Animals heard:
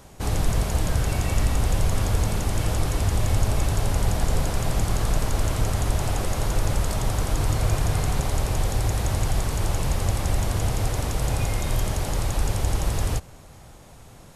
Wood Thrush